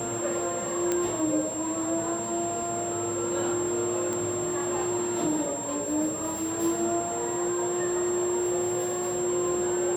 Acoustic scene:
cafe